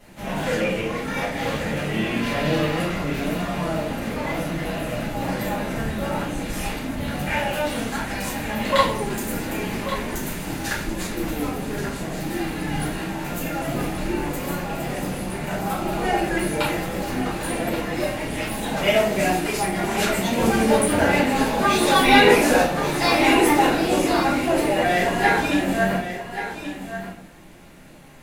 a noisy tourist crowd talks near Palacio de Carlos 5th, Alhambra de Granada, S Spain. Soundman OKM mics, FEL preamp and Edirol R09 recorder
ambiance, field-recording, granada, south-spain, spanish, tourists, voices